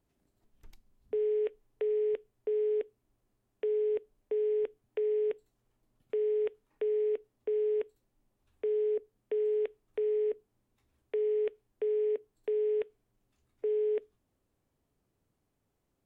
I tried to Call a friend an recorded the Signal-Sound.
Busy-Signal, Call, Handy